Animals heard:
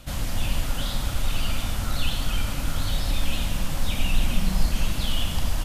Red-eyed Vireo